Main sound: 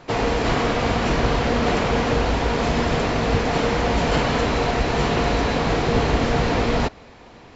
fan